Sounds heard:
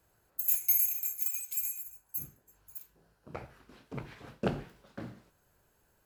footsteps, keychain